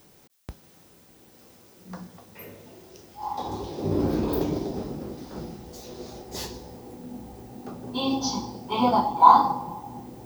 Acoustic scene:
elevator